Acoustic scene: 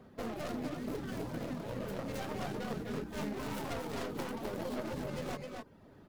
restaurant